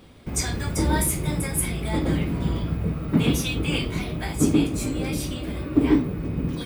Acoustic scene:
subway